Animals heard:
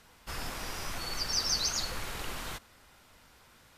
Black-throated Green Warbler, Yellow Warbler